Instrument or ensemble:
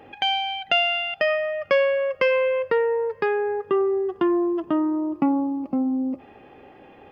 electric guitar